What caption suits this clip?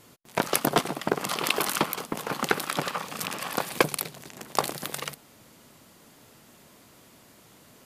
Bridge Collapse
Sequence of a bridge collapsing (obviously not real). Made with several brances and logs.
Any questions?
sequence, bridge, branches, collapse